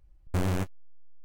Wrong Ball
space, game, Alien